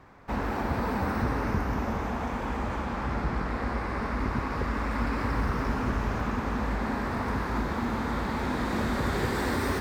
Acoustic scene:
street